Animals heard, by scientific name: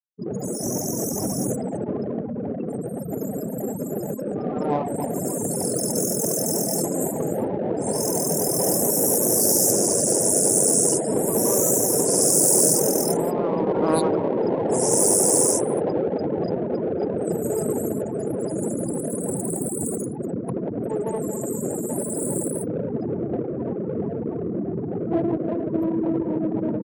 Chorthippus yersini